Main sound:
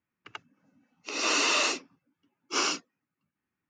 sniff